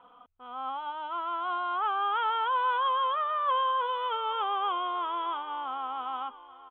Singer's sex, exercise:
female, scales